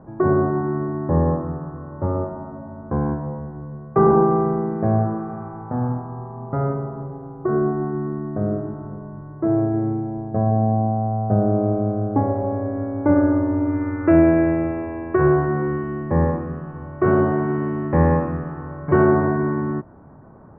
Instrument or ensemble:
solo piano